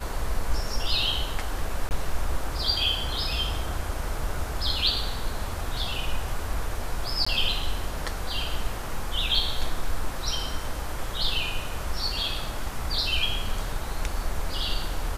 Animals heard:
Eastern Wood pewee, Red-eyed Vireo